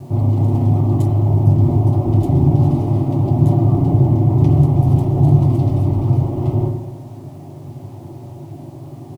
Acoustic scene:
bus